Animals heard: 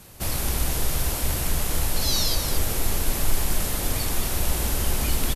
Hawaii Amakihi